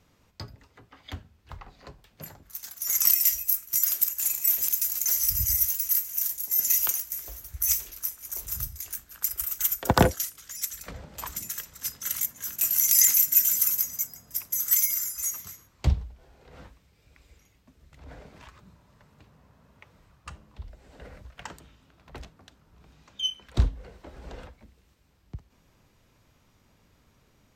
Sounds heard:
door open close, keychain, window open close